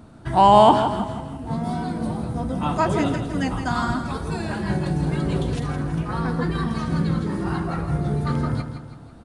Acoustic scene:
crowded indoor